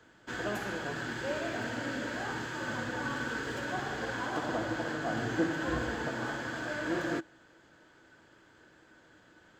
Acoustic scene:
cafe